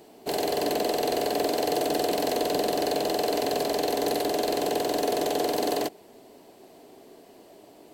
8mm projector sound
The sound of a "super8/single8"-projector working. sometimes you can hear a little extra rattling from the rotating reels. recorded in a studio with a canon EOS600D.
Enjoy the sound, credits are not necessary but always appreciated.